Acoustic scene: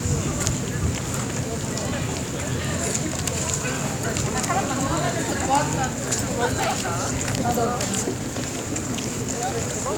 park